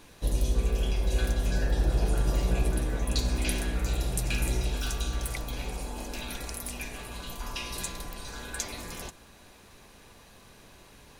Suikinkutsu at Eikan-do Zenrin-ji
Suikinkutsu (Japanese sound/water-based garden ornament) at Eikan-dō Zenrin-ji, Kyoto, Japan. Recorded January 2014.